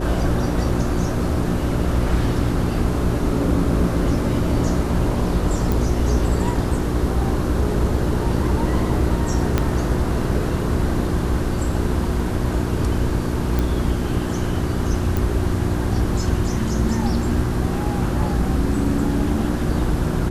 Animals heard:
Rufous-capped Warbler